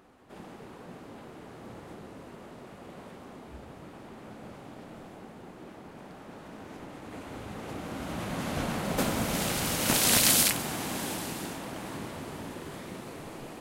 Ola de mar golpeando de frente.
Sea wave frontal hit.